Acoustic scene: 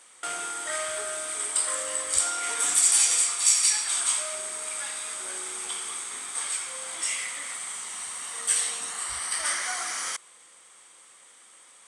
cafe